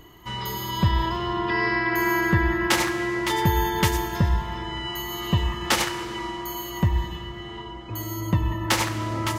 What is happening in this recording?
loop meditations
Could be used as a loop, guitar and a quick drum program with+FX
ambient, dark, drums, guitar, loop